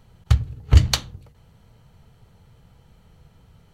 washmachine close2
close the door at a AEG washing machine